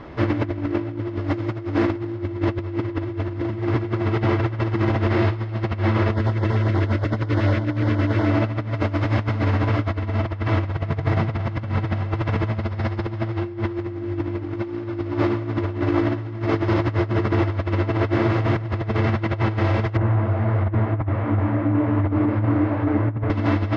Mirage on Mars
After being stranded on Mars for days without water, you gaze through the spaceships window and see what appears to be blue liquid flowing in the distance. Should you make the journey?